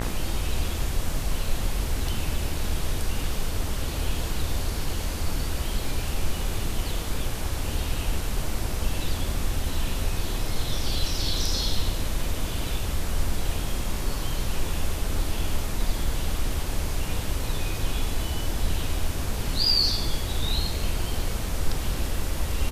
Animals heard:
Blue-headed Vireo, Eastern Wood pewee, Hermit Thrush, Ovenbird, Red-eyed Vireo